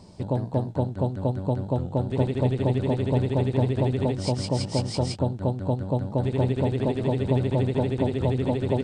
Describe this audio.
06-permanent.summer.officially.announced
an attempt at making 'music' using vocal elements only.
Title makes reference to a serendipitous mix of words appearing in that file